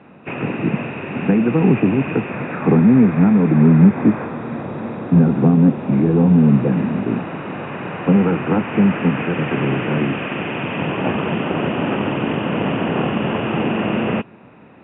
Radio noise and static
I've scanned the radio frequencies with an old radio and recorded with my Tascam DR-05 via the headphone jack. You can hear some weird looping patterns and sound fragments from random radio stations.
buzz, random